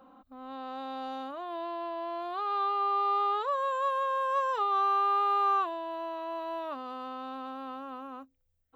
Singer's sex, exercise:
female, arpeggios